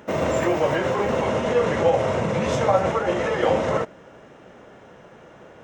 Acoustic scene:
subway